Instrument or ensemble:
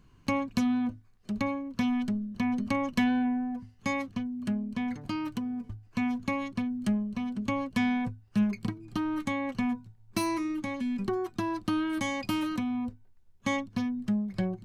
acoustic guitar